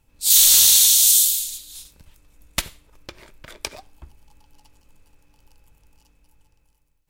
Coke bottle open
opening a plastic bottle of coca-cola (125 ml)
coke, kitchen, coca-cola, bottle, open